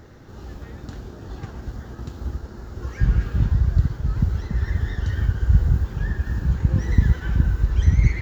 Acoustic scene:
residential area